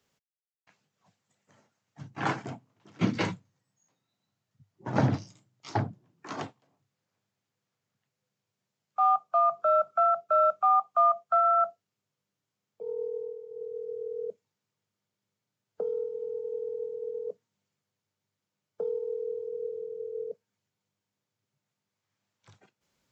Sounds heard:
phone ringing, window open close